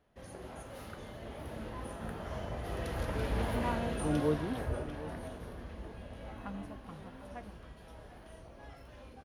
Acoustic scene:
crowded indoor